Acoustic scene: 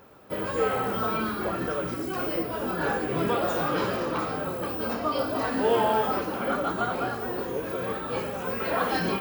crowded indoor